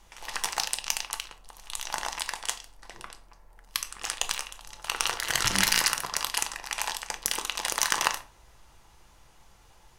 Bones crunch human bone 4
the sound of someone's bones getting chrunch